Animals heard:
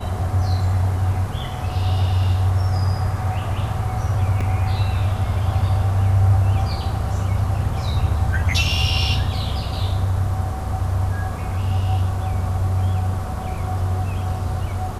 American Robin, Gray Catbird, Red-winged Blackbird